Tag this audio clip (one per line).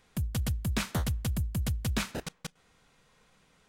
100
bit
swing
8
minimal
bpm
snare
kick